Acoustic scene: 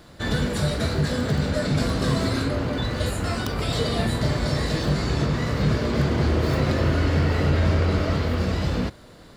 street